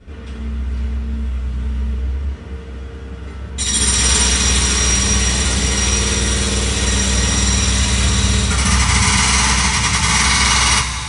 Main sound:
jackhammer